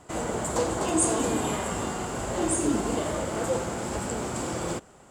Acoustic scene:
subway station